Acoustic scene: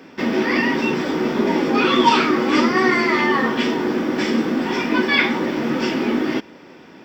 park